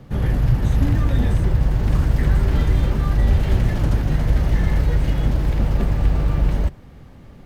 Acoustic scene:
bus